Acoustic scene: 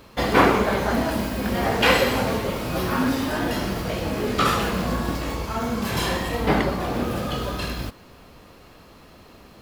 crowded indoor